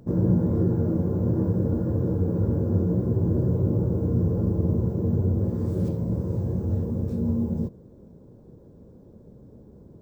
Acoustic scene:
car